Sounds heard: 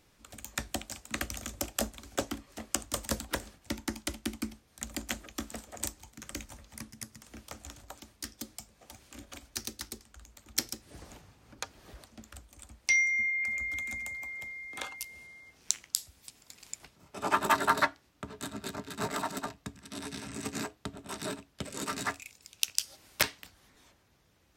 keyboard typing, phone ringing